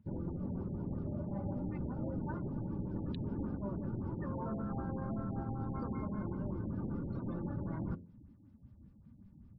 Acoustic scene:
subway